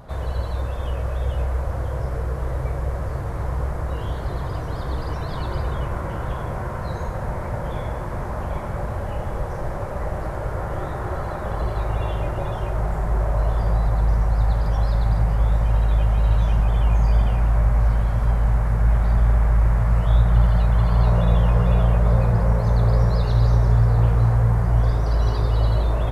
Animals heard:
Common Yellowthroat, Veery